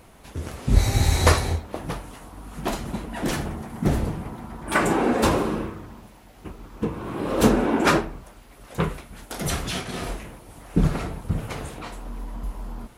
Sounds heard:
footsteps, wardrobe drawer open close